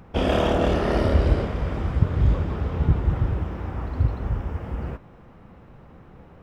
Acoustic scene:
residential area